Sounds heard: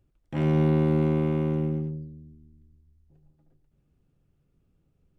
bowed string instrument, musical instrument, music